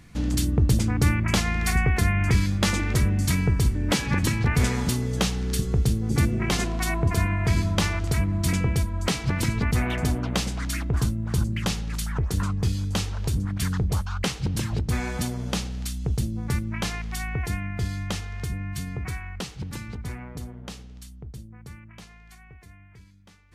Manipulation of multiple effects on audiop track
compression, filtering, heavy